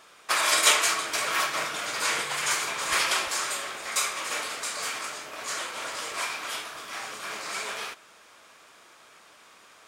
Stereo recording of a sound of metal trolley passing-by. Recorded on an iPod Touch 2nd generation using Retro Recorder with Alesis ProTrack.